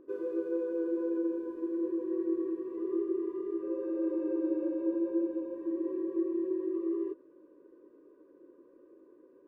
Ethereal Toll
A track created for a creepy dungeon.
[Please note that I have no previous musical experience and have created these for a project for university]
music, soundtrack, videogame